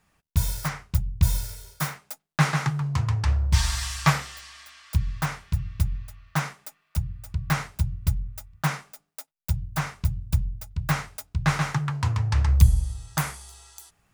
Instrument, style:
drum kit, rock